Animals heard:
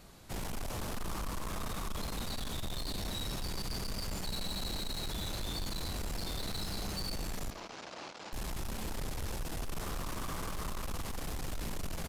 Hairy Woodpecker, Winter Wren